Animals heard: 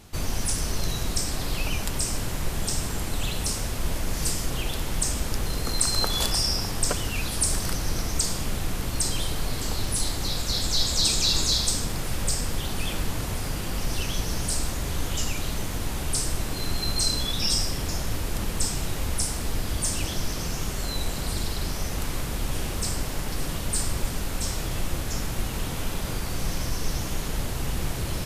Black-throated Blue Warbler, Black-throated Green Warbler, Blackburnian Warbler, Eastern Chipmunk, Ovenbird, Red-eyed Vireo